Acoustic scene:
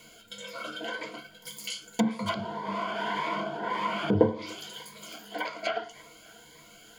restroom